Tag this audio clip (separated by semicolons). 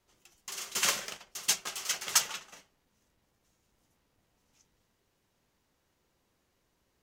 crash; can; fall; 252basics; steel; bang; collapse